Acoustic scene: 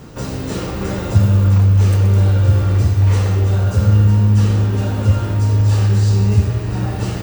cafe